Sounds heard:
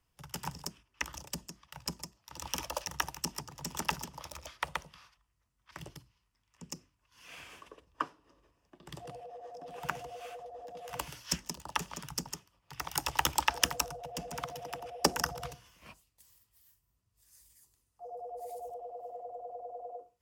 keyboard typing, phone ringing